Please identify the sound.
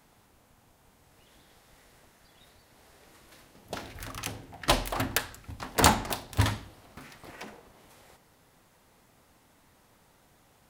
Birds in a wooded Moscow village, as I walk over a wooden bridge which sounds a bit like creaky floorboards.